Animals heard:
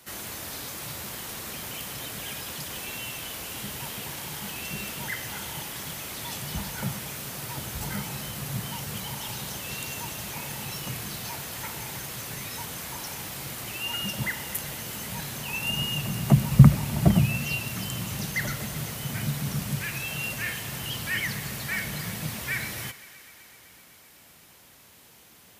Blue-naped Mousebird, White-bellied Go-away-bird